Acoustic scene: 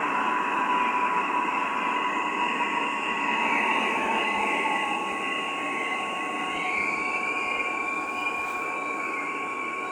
subway station